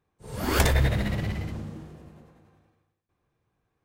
UI, Mechanical, Notification, 01, FX
An artificially designed user interface sound with a mechanical aesthetic from my "UI Mechanical" sound library. It was created from various combinations of switches, levers, buttons, machines, printers and other mechanical tools.
An example of how you might credit is by putting this in the description/credits:
And for more awesome sounds, do please check out the full library or SFX store.
The sound was recorded using a "Zoom H6 (XY) recorder" and created in Cubase in January 2019.
interface, machine, mechanical, message, notification, popup, ui, user, userinterface